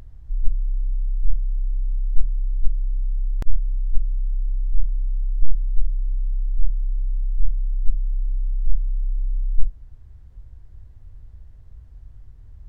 Deep Bass (Increase volume)
Simple sub bass.
Thanks!